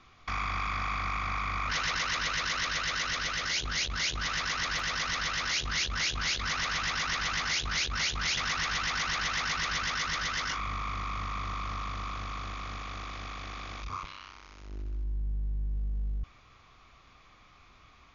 circuit bent keyboard